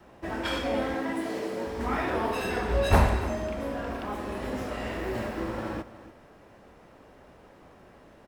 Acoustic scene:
cafe